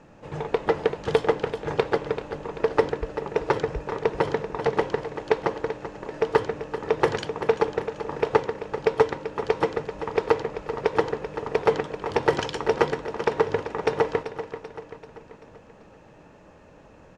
Spring hammer ntg3
Using a spring hammer in a smithy.
industrial, mechanical, hammer, spring, ntg3, R, metal, de, r26, Roland